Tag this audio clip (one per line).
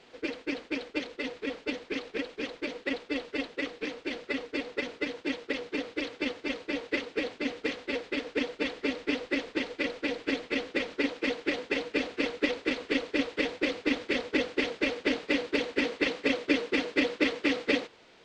cinematic
evil
foley
granular
space
synthesis
synthetic